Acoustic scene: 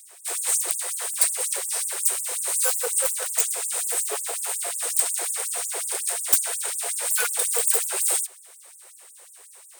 subway